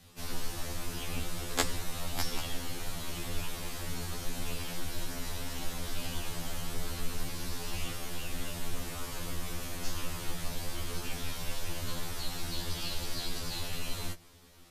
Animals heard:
Black-throated Blue Warbler, Ovenbird, Red-eyed Vireo, Winter Wren